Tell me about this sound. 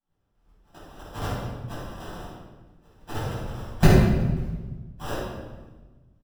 Tent packing
The sound of packing up bags and stuff into a tent, then closing it.
Zip, Tent, Camping